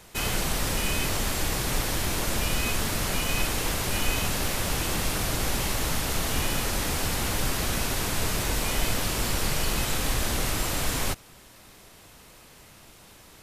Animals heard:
Golden-crowned Kinglet, Red-breasted Nuthatch, Yellow-rumped Warbler